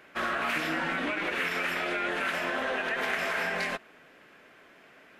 This sound was recorded with an Olympus WS 550-M and it's the ambient sound of a Saturday night during the Acústica Festival which is made every year in our city, Figueres.